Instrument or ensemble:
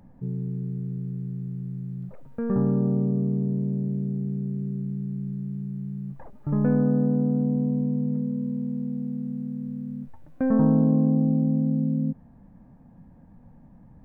electric guitar